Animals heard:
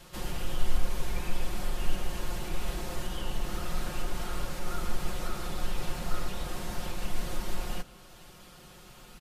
American Crow, American Robin, Red-eyed Vireo